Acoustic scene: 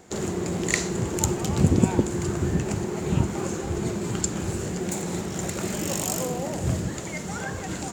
park